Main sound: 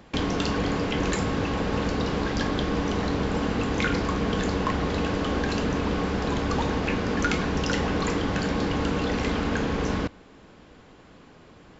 pump